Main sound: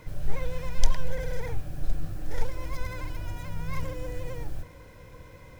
mosquito